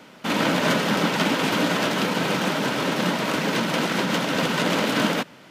Rain Interior Car
Heavy rainstorm inside car. Microphone close to windshield more than roof of car. Parked on suburban street. 2-3 cars pass during recording.
field-recording, rain, interior, atmosphere, weather, morning, car, suburban, background, water